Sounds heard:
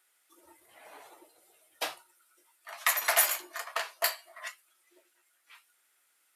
cutlery dishes, running water, wardrobe drawer open close